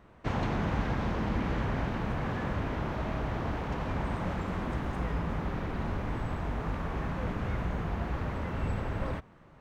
Heavy Traffic From 23th Floor Paris 1PM
City, Paris, Traffic